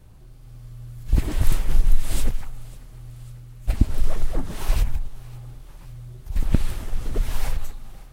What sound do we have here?
Pull something out of pocket
Sound of something pulled out of a pocket or bag.
pocket, stuff, tug